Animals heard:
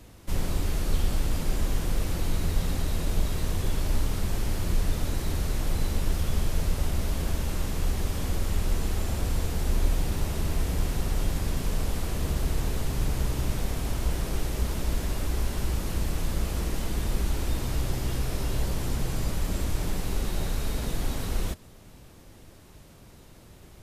Golden-crowned Kinglet, Winter Wren